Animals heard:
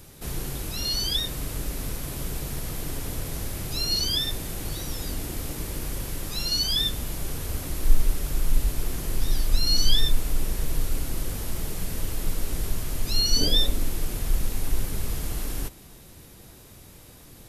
Hawaii Amakihi